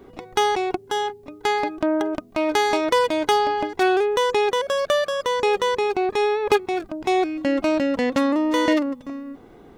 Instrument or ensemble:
acoustic guitar